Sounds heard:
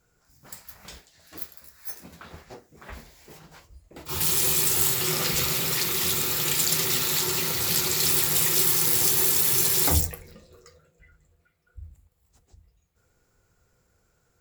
footsteps, running water